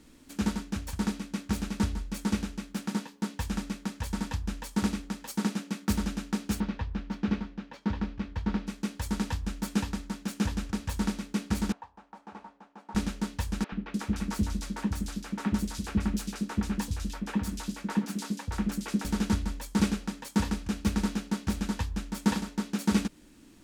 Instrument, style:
drum kit, latin